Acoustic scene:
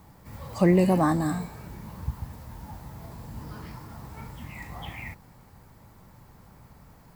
park